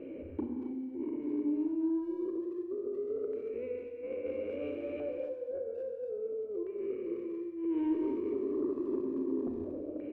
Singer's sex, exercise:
female, scales